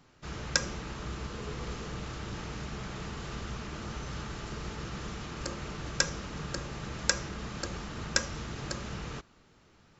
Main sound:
valve